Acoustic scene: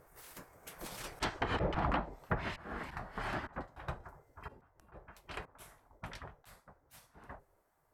kitchen